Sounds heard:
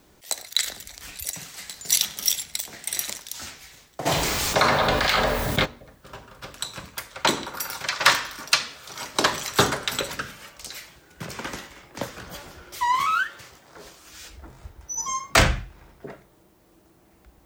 door open close, footsteps, keychain